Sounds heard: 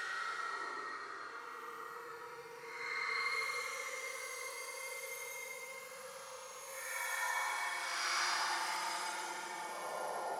footsteps, keychain, phone ringing